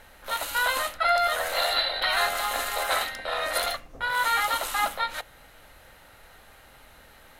mySound GPSUK toy
Child's electronic toy
Galliard, School, toy, UK